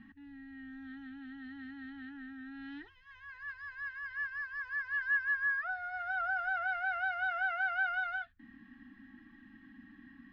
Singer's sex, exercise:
female, long tones